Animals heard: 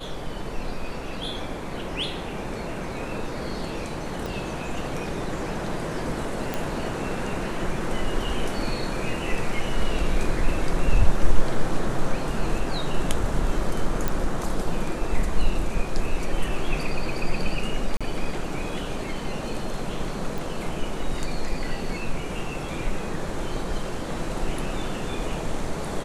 Apapane, Iiwi, Red-billed Leiothrix